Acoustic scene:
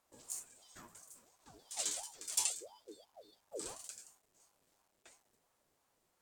kitchen